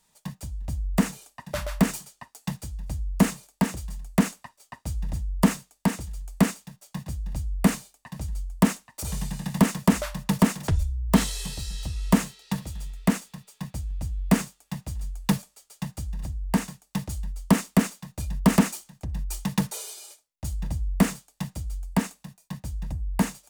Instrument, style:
drum kit, latin